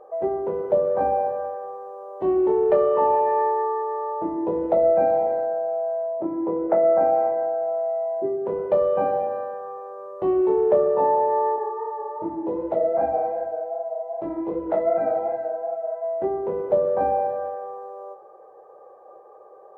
Piano loops 034 octave up long loop 120 bpm
120, 120bpm, samples, bpm, free, Piano, simple, music, loop, simplesamples, reverb